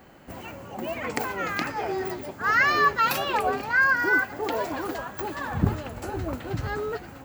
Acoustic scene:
residential area